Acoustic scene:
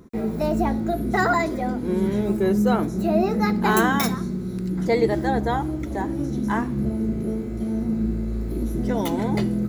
restaurant